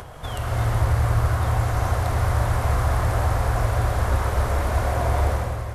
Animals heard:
Northern Cardinal